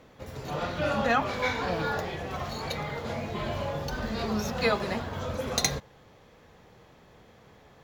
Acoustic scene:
restaurant